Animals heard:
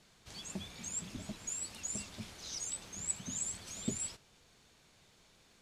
Red-cheeked Cordonbleu